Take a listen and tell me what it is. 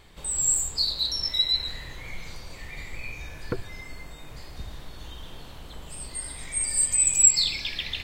Forest [Chojnów Landscape Park, Poland, 2020-05-30] - recording of the forest soundscape with the singing birds.
Las [Chojnowski Park Krajobrazowy, Polska, 2020-05-30] - nagranie aury dźwiękowej lasu z śpiewem ptaków.
bird, birds, birdsong, field-recording, forest, nature, sound, spring